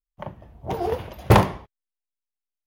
Recording of myt reclinable chair being actioned.